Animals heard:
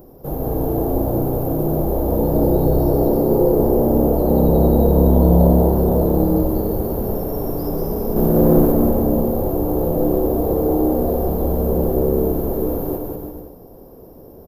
Black-throated Green Warbler, Ovenbird, Winter Wren